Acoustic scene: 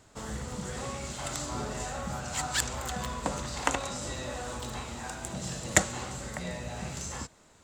restaurant